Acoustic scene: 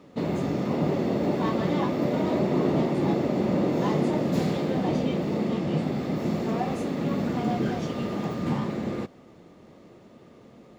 subway